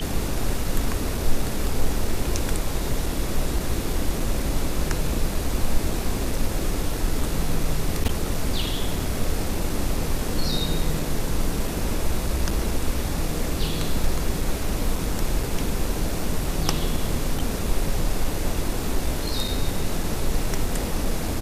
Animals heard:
Blue-headed Vireo